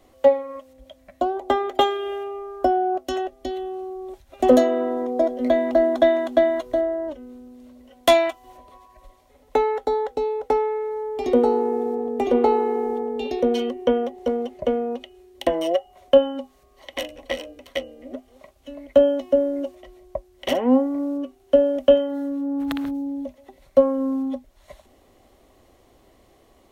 Tuning a Ukelele